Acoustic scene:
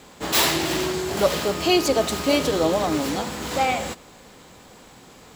restaurant